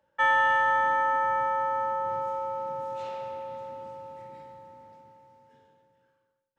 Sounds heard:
church bell, percussion, musical instrument, music, bell